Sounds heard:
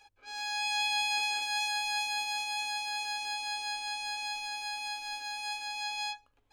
bowed string instrument, musical instrument, music